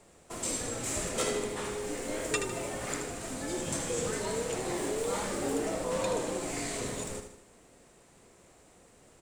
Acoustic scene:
restaurant